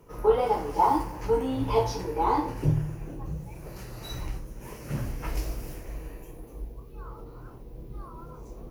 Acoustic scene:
elevator